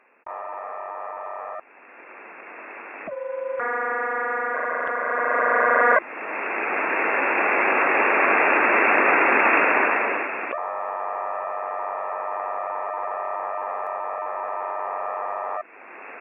Faxer in pain
Found while scanning band-radio frequencies.